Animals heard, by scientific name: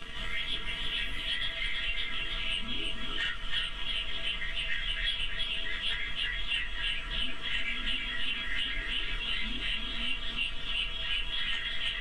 Boana bischoffi, Leptodactylus latrans, Sphaenorhynchus surdus